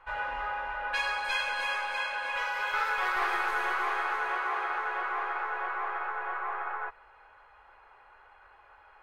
Session Three
Psychedelic (EXPERT MODE)
effect, psychedelic, rave, samples